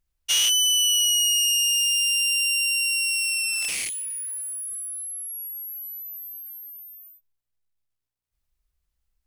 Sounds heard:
screech